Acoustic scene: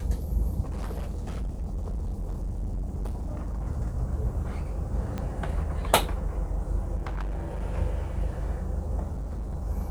bus